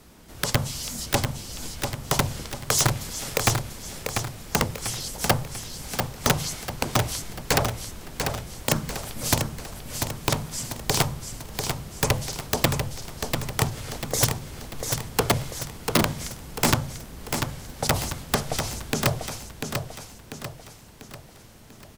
ceramic 10b startassneakers shuffle tap threshold
Shuffling on ceramic tiles: low sneakers. Recorded with a ZOOM H2 in a bathroom of a house, normalized with Audacity.
footsteps, steps